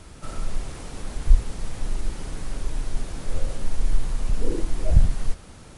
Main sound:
rooster crow